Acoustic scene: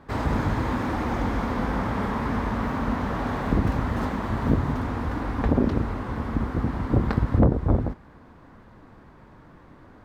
street